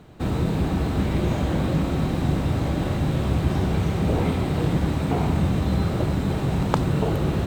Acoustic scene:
subway station